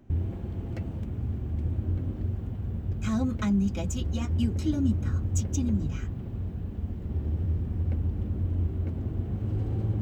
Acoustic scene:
car